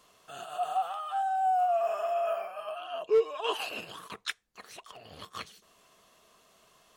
I love to hear whats done with it. Only my voice was used. No effects.